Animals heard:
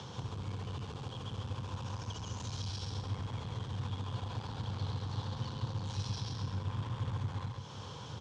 Gray Catbird, Ovenbird